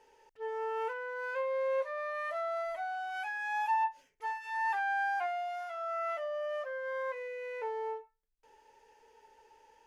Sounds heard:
wind instrument and woodwind instrument, musical instrument, music